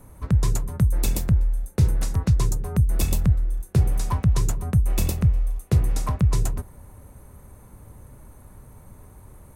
Linearity Beat Part 05 by DSQT 122Bpm
This is a simple techno loop targeting mainly DJs and part of a construction pack. Use it with the other parts inside the pack to get a full structured techno track.
122bpm, beats, constructionkit, dj, electronica, house, loop, mix, music, part, remix, songpart, synths, tech, techno